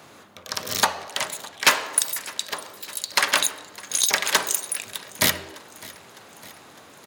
unlock door mono
unlock a door with a key
door, key, unlock